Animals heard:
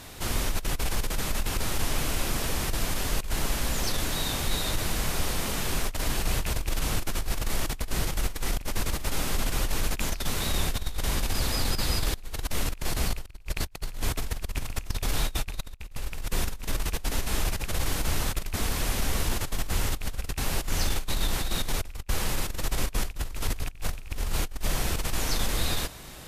Mountain Chickadee, Yellow-rumped Warbler